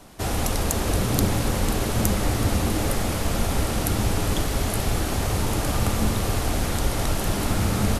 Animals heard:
Canada Goose